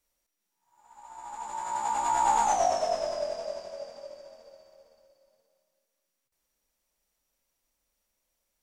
granular passby. Created using Alchemy synth